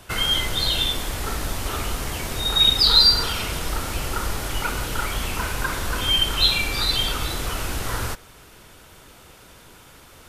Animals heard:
Common Raven, Hermit Thrush, Western Tanager